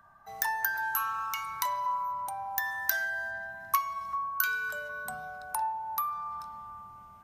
A manual music box, playing Edith Piaf's "La Vie en Rose".